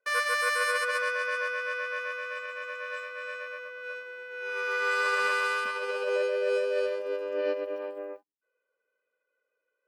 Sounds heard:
harmonica, musical instrument, music